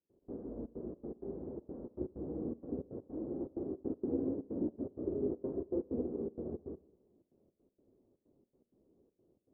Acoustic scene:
crowded indoor